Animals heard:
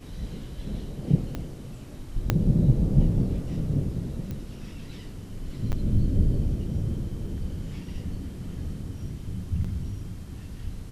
White-crowned Parrot